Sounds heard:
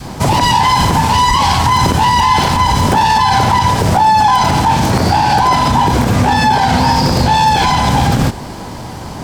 bird, wild animals, animal